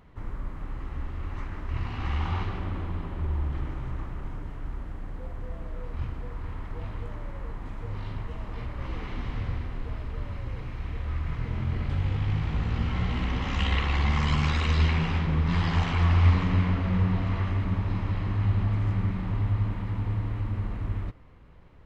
Morning in Aarhus city center
Aarhus is the second-largest city in Denmark, a seaside and university town. This track was recorded early in the morning in the city center, using two WL183 microphones from Shure, a FEL preamp into the R-09HR recorder. I tried to record some seagulls, but then the cleaning of the pavements started.
aarhus, city, denmark, field-recording, morning, town